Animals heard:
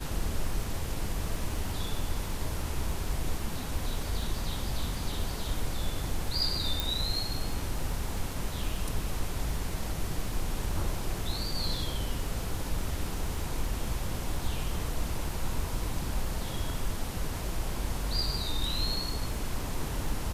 Blue-headed Vireo, Eastern Wood pewee, Ovenbird